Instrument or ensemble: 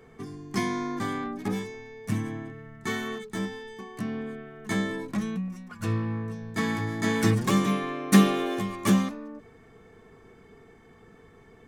acoustic guitar